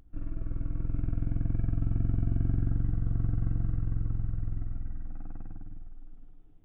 Monster Low Roar
A low monster roar.
fantasy, low, creature, roar, monster